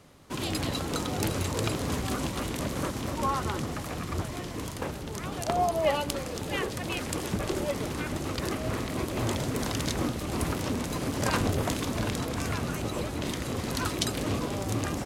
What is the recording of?
Lappi, poroerotus, porot kirnussa / Lapland, reindeer round-up, separation, big herd of reindeer in a fencing, churn, grunting, human voices
Iso lauma poroja kirnussa, porot liikkeessä, ääntelyä, kelloja, ihmisääniä.
Paikka/Place: Suomi / Finland / Inari, Hirvassalmi
Aika/Date: 13.01.1977